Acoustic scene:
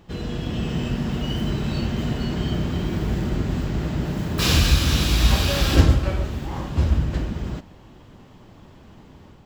subway